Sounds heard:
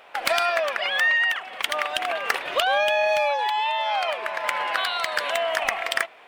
cheering, human group actions